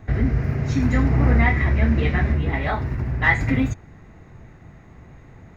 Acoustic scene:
bus